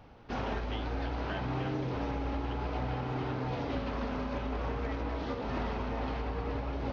Field recordings extracted from videos I took while travelling on a vaporetto (small public transport canal boat) along the Grand Canal. You can hear the water, the engine revving as the boat criss-crosses the canal from one stop to the next and the(mostly English)chatter of other passengers on the boat. On "Venice2" horns are blown by other vessels and someone says at the end "I'm getting off the boat". I have joined 2 tracks on this one and there is a small gap, but with the right equipment that can be edited out. All in all very evocative of the busy atmosphere in Venice, even in March (2012).
Grand-Canal, Venice-Italy, ambience, boat-engine, busy-river, chatter, engine-noise, river-traffic, tourists, vaporetto